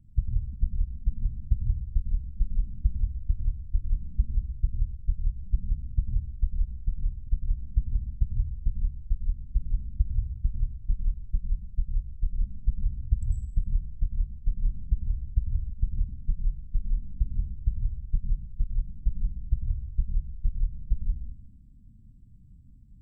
Real heartbeat sound fastest
Audio recording of the racing heart of a 31 year old male, pounding away after exercise. Starts around 150 beats per minute, ends up around 130 bpm. Breath sounds are also heard.
Recorded with a GigaWare lapel mic and a small ceramic bowl. Recorded on December 29, 2018.